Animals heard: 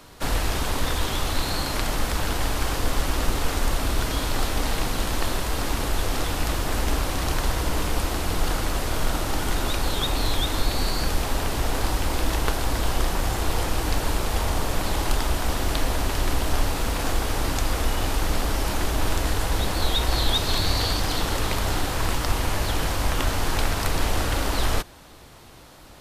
Black-throated Blue Warbler, Ovenbird